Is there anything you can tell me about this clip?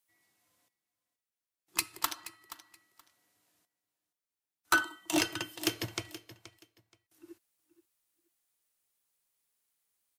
Just a few foley sounds of me pressing the open/close button on a steel Thermos flask, then putting the cap on and taking it off. Recorded with a 5th-gen iPod touch.